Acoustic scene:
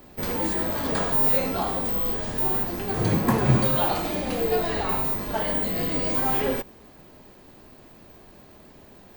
cafe